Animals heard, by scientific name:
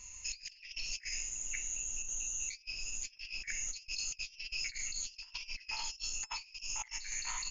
Dendropsophus minutus, Dendropsophus nanus, Pithecopus azureus, Scinax fuscovarius